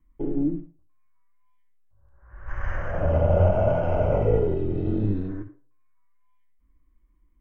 Demon Ghost Groaning 1
Sound of a ghost or demon groaning and moaning. This is a recording of me making a weird sound with my lips and then highly altering it by adding reverb, bass boost, and slowing it down among other things.
creepy, demon, devil, eerie, evil, ghost, ghostly, groan, growl, haunted, horror, howl, howling, moan, nightmare, paranormal, phantom, scary, sinister, snarl, specter, spectre, spooky